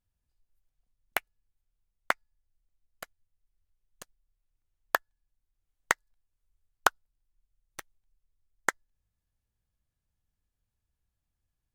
Several handclaps. Recorded with Motu 896 and Studio Projects B-1. In the Anchoic chamber of the HKU.
field-recording, hand-clap